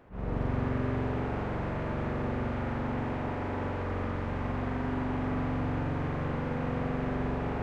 STRINGY-4791-2mx2PR F#-1 SW
37 Samples Multisampled in minor 3rds, C-1 to C8, keyboard mapping in sample file, made with multiple Reason Subtractor and Thor soft synths, multiple takes layered, eq'd and mixed in Logic, looped in Keymap Pro 5 using Penrose algorithm. More complex and organic than cheesy 2 VCO synth strings.
Multisample, Synth, Strings